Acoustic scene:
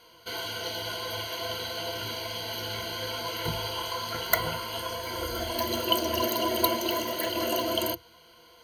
restroom